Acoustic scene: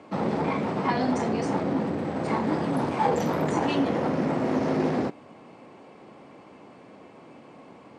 bus